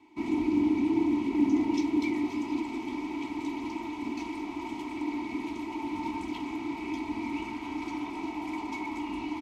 rain and thunder 2
Thunderstorm in the countryside near Lyon (France). Recorded with a Zoom H2, edited in Ableton Live 8.
field-recording, nature, rain, storm, thunder, thunderstorm, weather